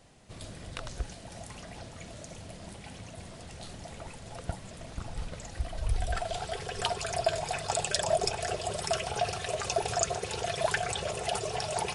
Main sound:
rain